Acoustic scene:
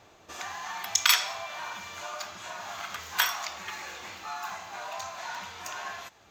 restaurant